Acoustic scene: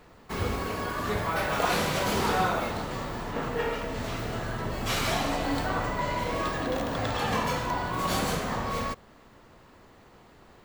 cafe